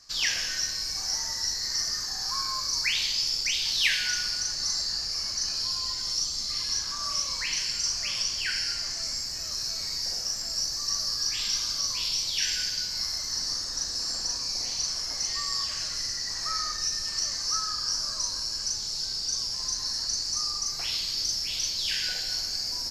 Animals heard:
Black-faced Antthrush, Dusky-capped Greenlet, Dusky-throated Antshrike, Hauxwell's Thrush, Mealy Parrot, Purple-throated Fruitcrow, Red-necked Woodpecker, Screaming Piha, Wing-barred Piprites